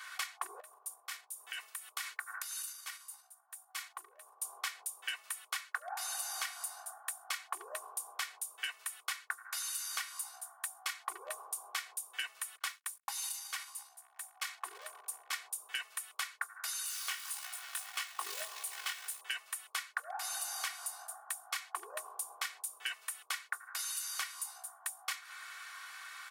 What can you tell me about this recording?
Kneepads 135bpm 16 Bars
Minimal beat with samples. It's all about the kneepads!
Samples, Mixes, Beats